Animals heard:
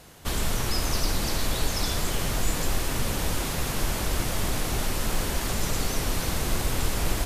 Canada Warbler